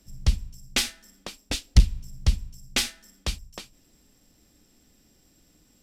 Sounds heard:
tambourine, drum, drum kit, percussion, musical instrument, music